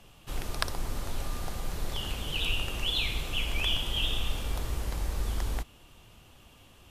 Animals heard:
Red-eyed Vireo, Scarlet Tanager